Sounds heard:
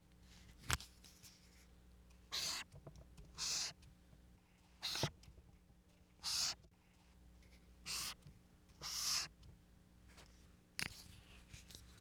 writing, domestic sounds and home sounds